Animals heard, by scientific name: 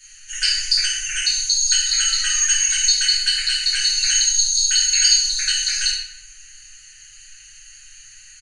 Dendropsophus nanus, Leptodactylus podicipinus, Physalaemus albonotatus